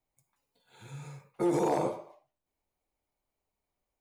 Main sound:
throat clearing